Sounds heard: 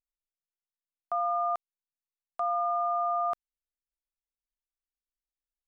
telephone, alarm